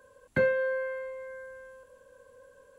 Octave Do-C
Piano Octave C
Piano, C, Octave, Do